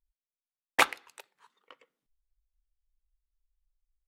Smashing Can 05
metallic, aluminum, object, beer, drink, can, soda, beverage